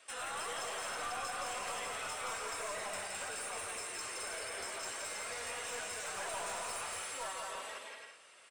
kisielice after renovation250810
25.08.2010: about 22.30 in Kisielice Club on Taczaka Street in the center of Poznan. the opening after club renovation.
bar, club, crowd, field-recording, music, noise, people, poland, poznan, pub, voices